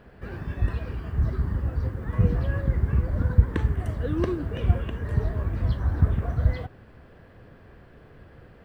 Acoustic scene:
park